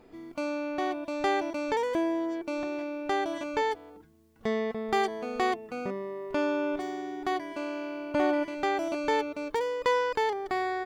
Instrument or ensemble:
acoustic guitar